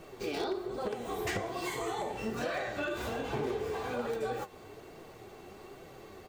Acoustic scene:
cafe